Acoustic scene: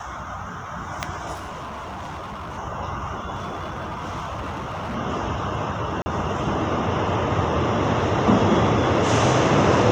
subway station